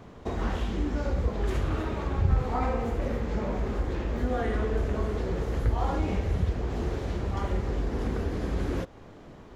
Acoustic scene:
subway station